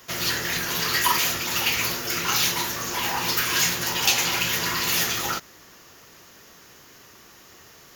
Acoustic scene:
restroom